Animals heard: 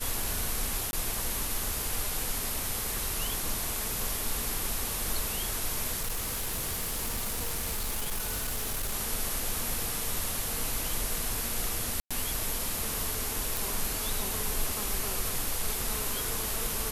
Hawaii Amakihi, House Finch